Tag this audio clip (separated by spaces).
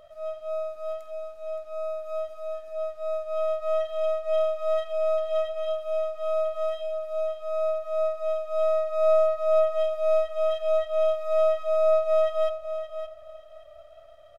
buddhist meditation